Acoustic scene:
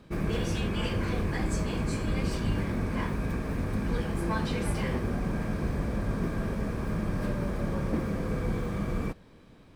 subway